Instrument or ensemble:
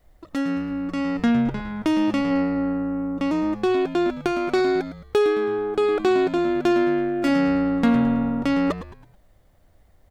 acoustic guitar